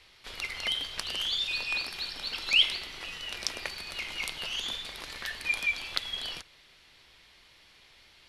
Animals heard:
Hawaii Amakihi, Iiwi